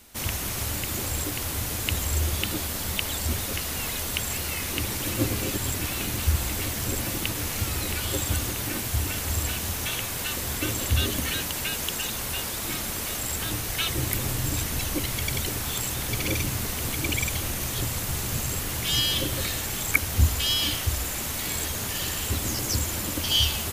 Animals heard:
Blacksmith Lapwing, Egyptian Goose